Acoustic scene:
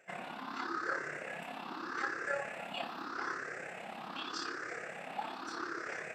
subway